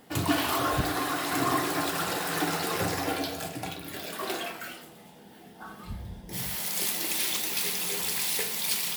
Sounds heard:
running water, toilet flushing